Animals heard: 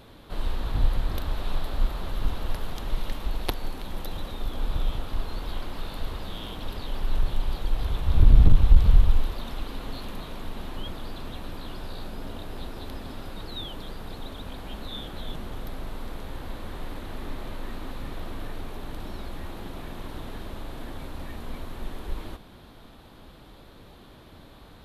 Eurasian Skylark, Hawaii Amakihi